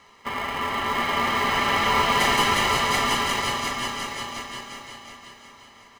Paris Sweep
Sweeping sound effect rich with high frequencies and stereo imaging. Works within any scale.
electronic, fx, sweeping, wet